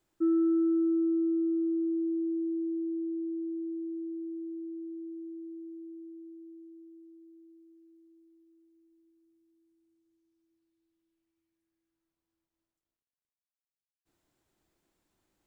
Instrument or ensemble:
vibraphone